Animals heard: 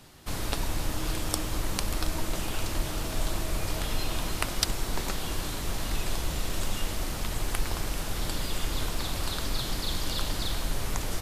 Black-capped Chickadee, Hermit Thrush, Ovenbird